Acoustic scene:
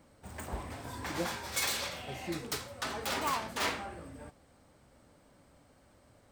restaurant